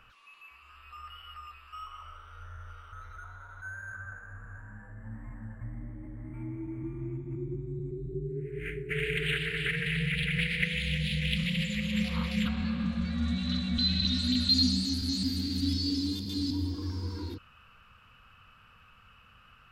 ambience regarding coming and going of alien spaceships
alien, outerspace, sf, space-ships